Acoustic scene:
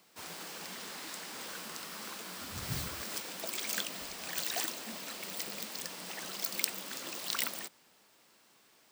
park